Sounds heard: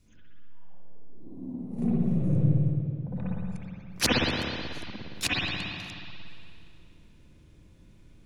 packing tape and duct tape, tearing, domestic sounds and home sounds